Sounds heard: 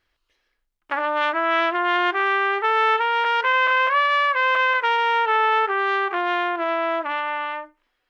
trumpet, brass instrument, musical instrument, music